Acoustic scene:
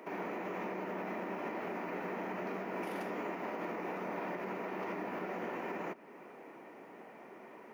bus